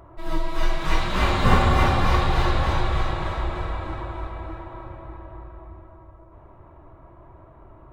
Eerie Metallic Sweep 001
A haunting metallic swoosh.